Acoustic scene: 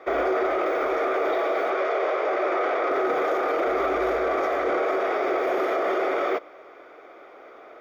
bus